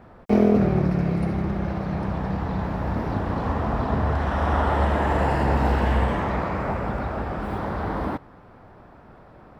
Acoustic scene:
residential area